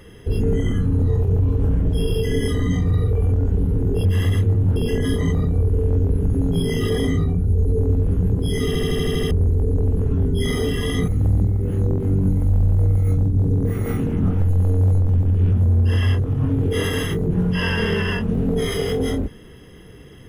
Picture yourself being abducted by a highly advanced alien race, you're trapped inside one of their crafts, being far far away from earth at this point, I guess this is a soundscape that reminds me of it, created by experimenting with various free plugins including dtblkfx and thesis2b, both amazing tools on their own, more than capable of giving you glitchy squelchy hi-tech sounds.